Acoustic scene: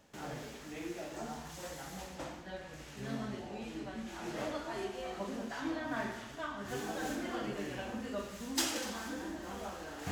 crowded indoor